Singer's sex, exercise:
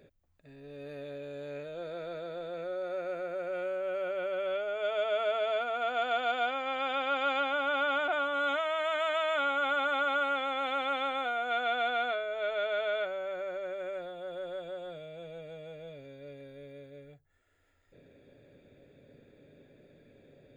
male, scales